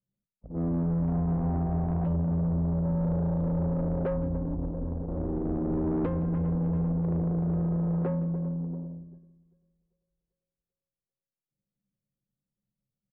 Low Bassy Ambiance
Edited, Mastered